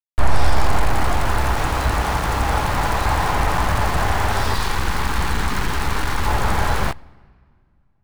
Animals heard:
American Robin, Gray Catbird